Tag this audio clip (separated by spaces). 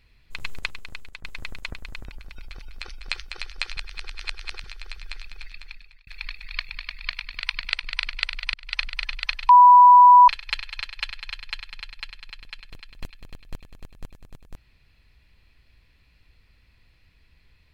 click echo reverb